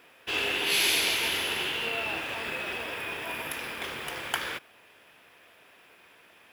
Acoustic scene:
street